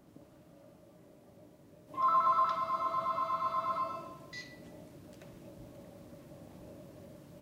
Electronic telephone ring, distant in house
Cordless electronic telephone ringing, distant perspective
call, cordless, electronic, handset, phone, ring, telephone